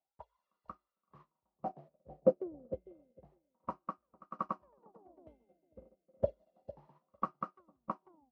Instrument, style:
drum kit, neworleans